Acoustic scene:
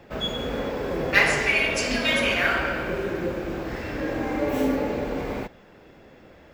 subway station